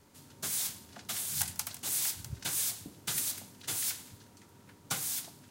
20110710 floor.brushing
floor brush in action. PCM M10 with internal mics